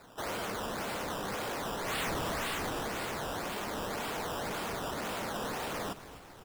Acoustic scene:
subway station